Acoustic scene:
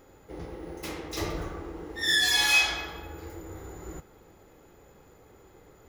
elevator